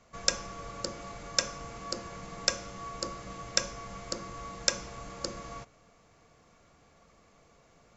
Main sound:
valve